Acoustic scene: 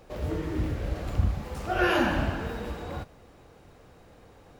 subway station